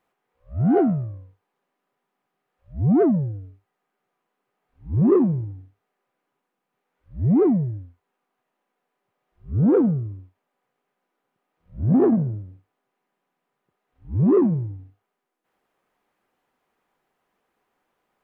Warm analog swipes
Synth-generated warm tones that sound like swipes.